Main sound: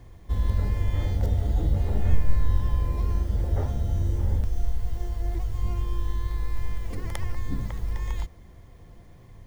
mosquito